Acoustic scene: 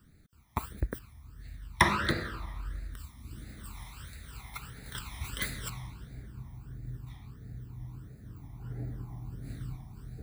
elevator